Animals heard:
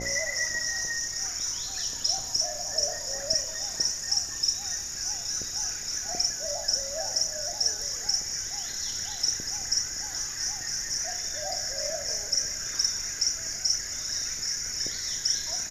Black-faced Antthrush, Black-fronted Nunbird, Black-tailed Trogon, Dusky-capped Greenlet, Plumbeous Pigeon, Wing-barred Piprites, Yellow-margined Flycatcher, unidentified bird